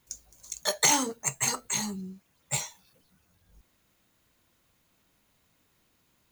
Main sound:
throat clearing